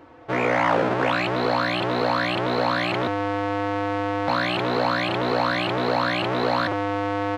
Colorino light probe, LED nightlight, on, off, move around
Moving the Colorino around near an LED nightlight I borrowed from the bathroom. LED's have some seriously strange modulation. This one's brighter than the average LED that shows your electronic device is on, but not as bright as the 4-watt incandescent nightlight we used to have. It doesn't seem to have a discernable attack and fade when turned on and off, but who can really tell with that crazy woop woop modulation. How can anybody look at that!
The Colorino Talking Color Identifier and Light Probe produces a tone when you hold down the light probe button. It's a pocket sized 2-in-1 unit, which is a Color Identifier/Light Detector for the blind and colorblind. The stronger the light source, the higher the pitch. The more light it receives, the higher the pitch. So you can vary the pitch by moving and turning it.
Recorded from line-in on my desktop using Goldwave. Low-pass filter was applied to lock out the 16khz sampling frequency.
60hz-buz, accessibility, Assistive-technology, blind, buzz, buzzy, color-blind, color-detector, electronic, experimental, fm, frequency-modulation, led, led-light, light-probe, light-to-sound, modulated-light, modulation, noise, playing, scifi, tone, weep-weep, weird, woop-woop